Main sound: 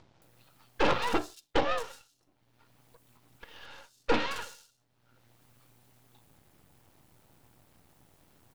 cough